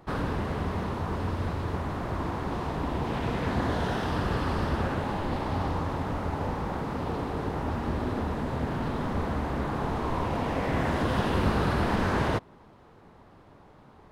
Budapest Thruway
Sound of the M3 thruway near the border of Budapest.
thruway, cars, budapest